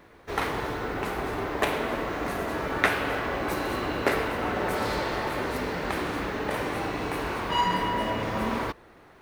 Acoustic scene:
subway station